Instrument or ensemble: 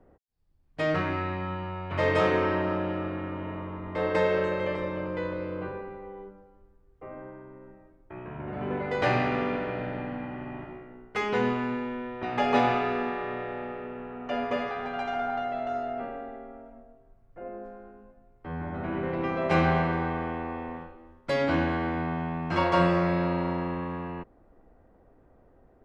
solo piano